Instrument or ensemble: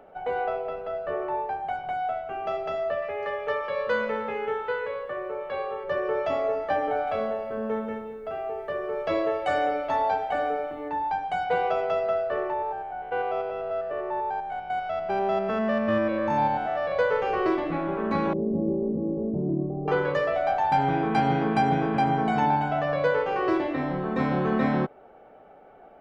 solo piano